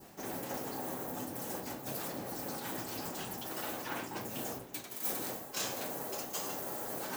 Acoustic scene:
kitchen